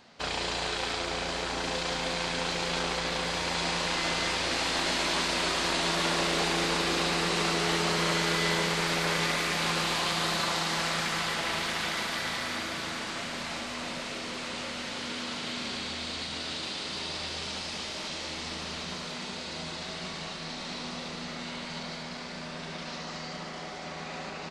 police chopper4 cat puke
Police helicopter and a dozen cop cars, including a K-9 unit searching the hood, recorded with DS-40 and edited in Wavosaur. Cops circling the block in cars as chopper passes overhead from the balcony.